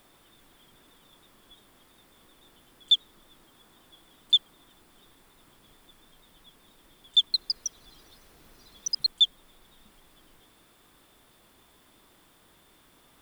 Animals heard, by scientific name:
Eugryllodes pipiens